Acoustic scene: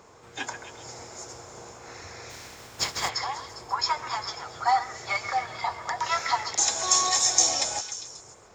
car